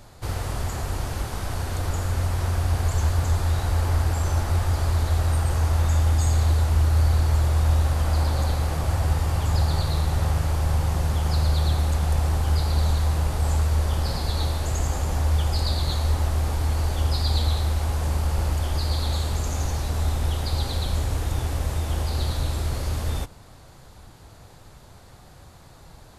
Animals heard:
American Goldfinch, unidentified bird